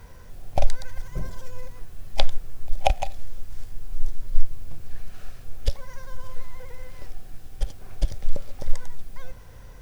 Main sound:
mosquito